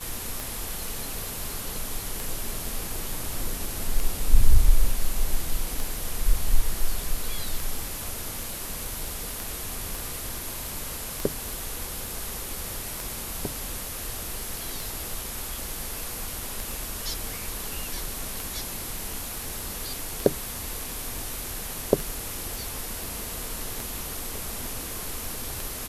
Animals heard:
Eurasian Skylark, Hawaii Amakihi